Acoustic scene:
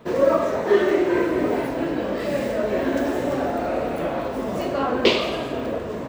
subway station